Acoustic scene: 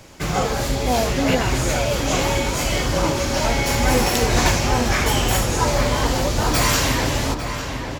restaurant